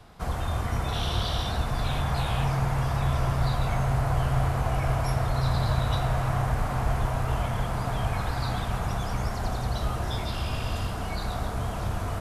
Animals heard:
Hairy Woodpecker, Red-winged Blackbird, Warbling Vireo, Yellow Warbler